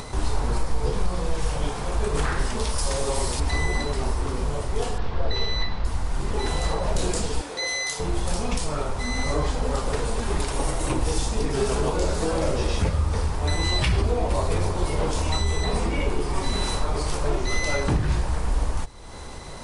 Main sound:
speech